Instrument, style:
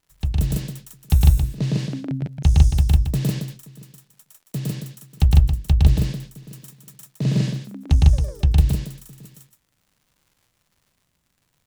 drum kit, rock